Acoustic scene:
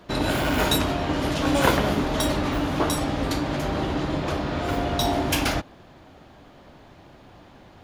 restaurant